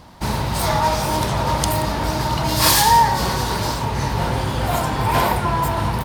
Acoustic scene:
restaurant